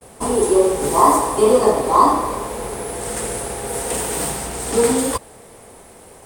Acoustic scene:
elevator